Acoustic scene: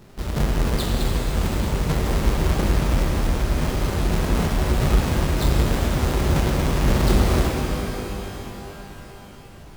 subway station